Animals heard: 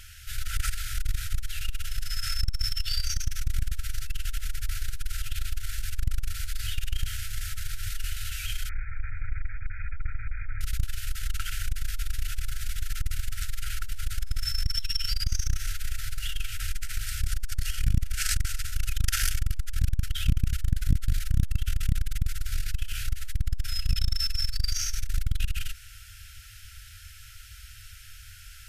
Black-throated Green Warbler, Red-eyed Vireo